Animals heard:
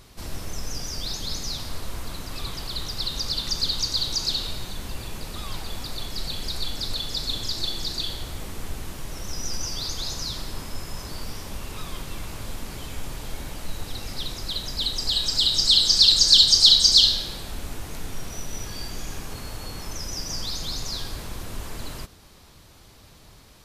Black-and-white Warbler, Black-throated Green Warbler, Chestnut-sided Warbler, Ovenbird, Yellow-bellied Sapsucker